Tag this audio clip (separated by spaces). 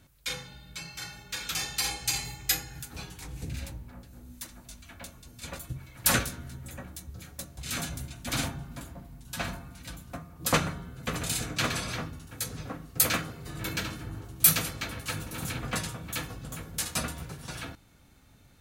creepy horror poltergeist uncanny